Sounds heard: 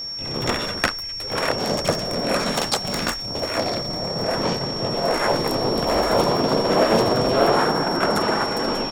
skateboard, vehicle